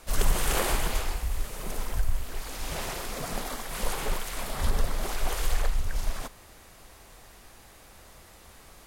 Waves in the bay
Recorder Tascam DR-05
Location Darss / Baltic Sea 2019
Water, Bodden, Wellen, Fjord